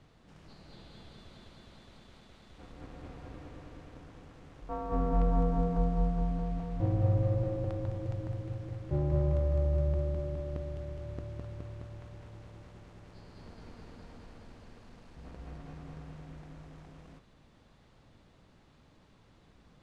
Rain & FM
Digital delay for background noise
west coast synthesis for bell and perc sequenced by wogglebug